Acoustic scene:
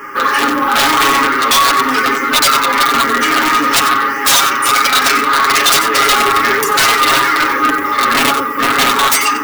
restaurant